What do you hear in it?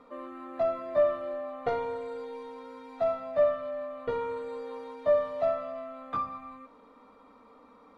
reverberated sad happiness loop
happy, sad, loop